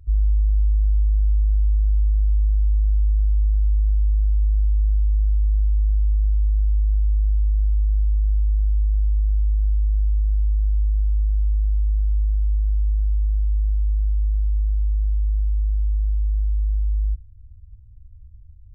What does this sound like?
More Longer 808
Just a long 808
Drum, Drums, EDM, Electric-Dance-Music, Kick, Sample, Stab